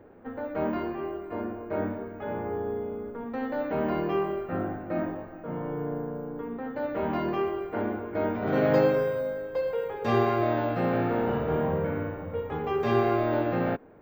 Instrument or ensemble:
solo piano